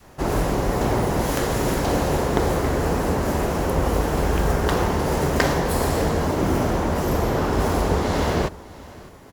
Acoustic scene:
subway station